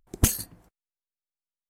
opening back of film camera
short audio file of the back of a camera being opened
8mm, camera, filming